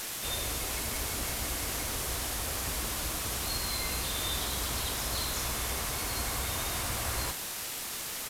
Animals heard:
Black-capped Chickadee